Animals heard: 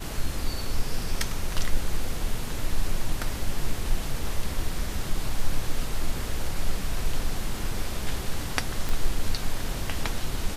Black-throated Blue Warbler